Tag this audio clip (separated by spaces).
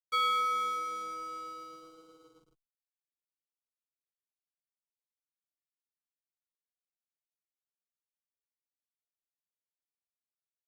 bell box boxing ding effect fight game intros percussion sfx signal sound sound-design sound-effect sport